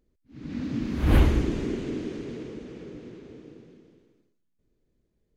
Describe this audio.
Whoosh Compressed
flyby, passby, swoosh, whoosh